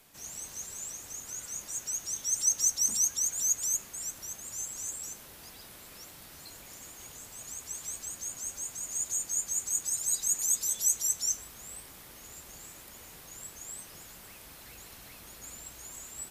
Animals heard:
Red-cheeked Cordonbleu